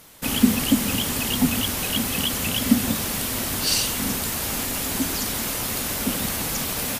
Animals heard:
Yellow-breasted Apalis